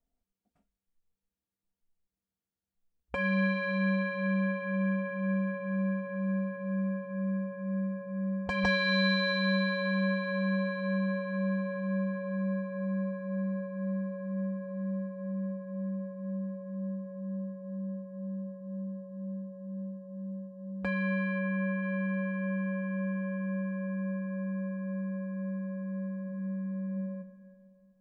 Himalayan Singing Bowl #38
Sound sample of antique singing bowl from Nepal in my collection, played and recorded by myself. Processing done in Audacity; mic is Zoom H4N.
chime, bowl, bell, meditation, metallic, harmonic, singing-bowl, brass, drone, hit, tibetan, ding, strike, tibetan-bowl, ring, clang, bronze, metal, ting, percussion, gong